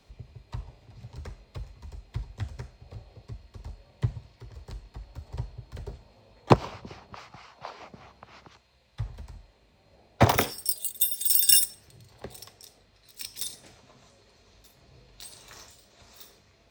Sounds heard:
keyboard typing, keychain